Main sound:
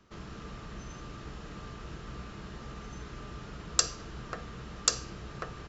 valve